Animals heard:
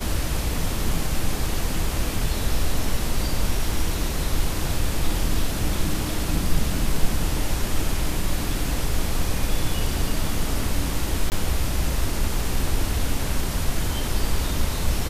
Hermit Thrush